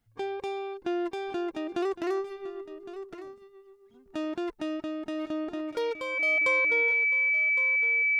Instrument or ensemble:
acoustic guitar